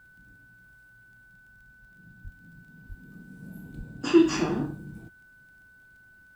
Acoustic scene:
elevator